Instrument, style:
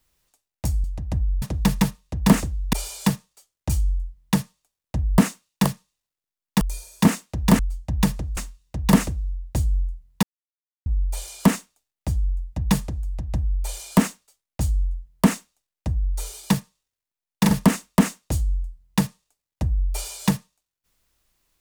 drum kit, funk